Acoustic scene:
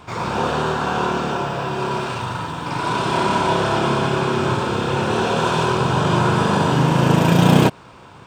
residential area